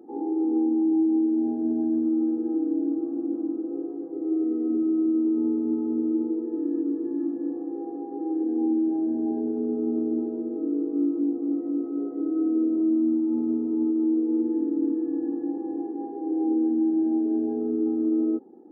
Mystic Minimalistic Loop
Mystyc minimalistic loop
Please check up my commercial portfolio.
Your visits and listens will cheer me up!
Thank you.
loop, electronic, electronica, minimal, minimalistic